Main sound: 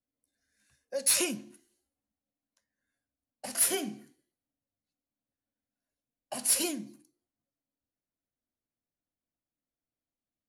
sneeze